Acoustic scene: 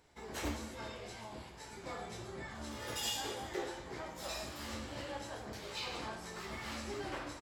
cafe